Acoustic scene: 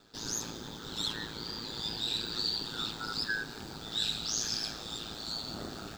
park